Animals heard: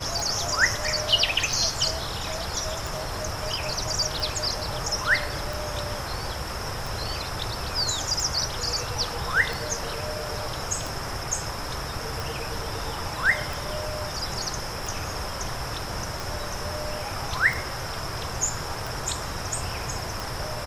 African Goshawk, Common Bulbul, Slate-colored Boubou, Yellow Bishop